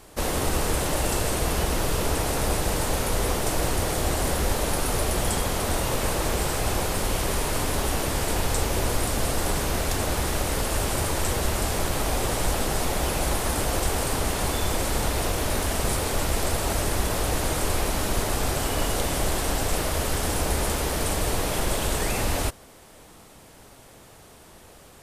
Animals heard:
Black-headed Grosbeak